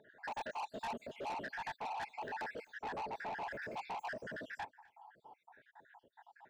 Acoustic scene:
cafe